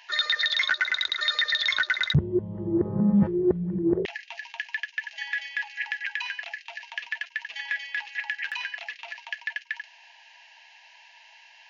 beat with kaoos